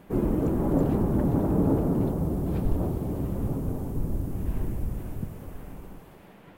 Build up Detonation
The initial idea was to build an electrical malfunction explosion, but I ended up with this.
Credits: